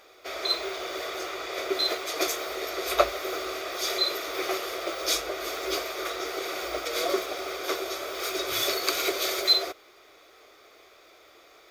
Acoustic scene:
bus